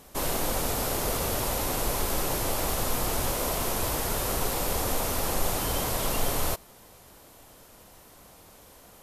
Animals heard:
Hermit Thrush